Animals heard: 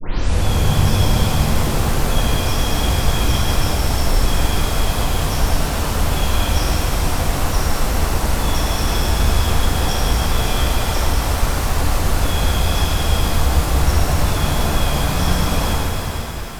Blue Jay, Red Squirrel